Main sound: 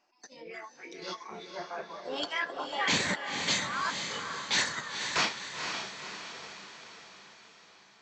cough